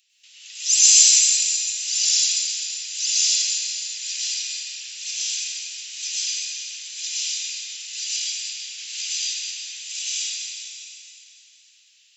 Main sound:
slide rail